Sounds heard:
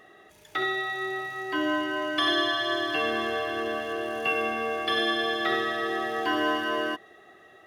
clock, mechanisms